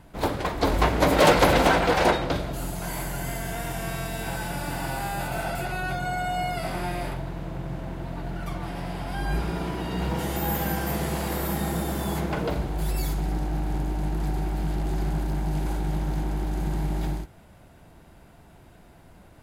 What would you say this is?
creaking mini excavator
creaking sound of an excavator fixing a street in the old the center of genova near Casa Paganini.